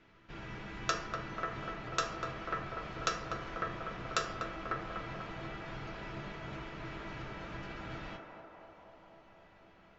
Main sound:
valve